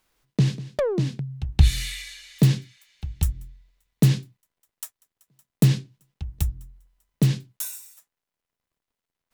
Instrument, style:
drum kit, rock